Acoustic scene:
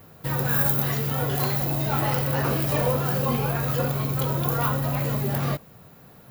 restaurant